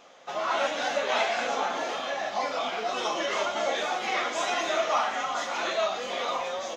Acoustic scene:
restaurant